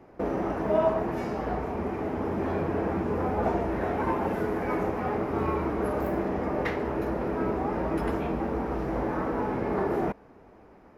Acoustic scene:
crowded indoor